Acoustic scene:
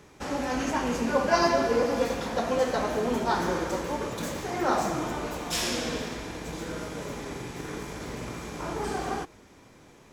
subway station